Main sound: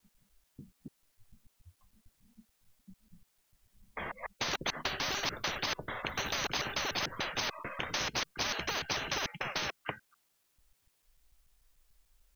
cough